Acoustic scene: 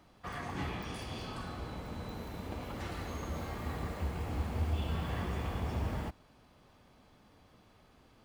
subway station